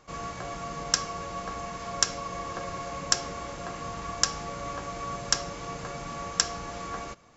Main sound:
valve